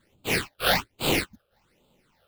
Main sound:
sniff